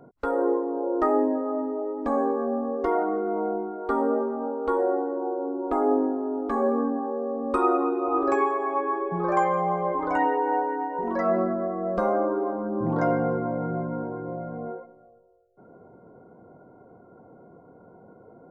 Rhodes played in 7/8